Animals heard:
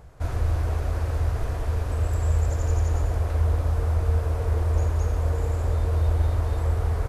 Black-capped Chickadee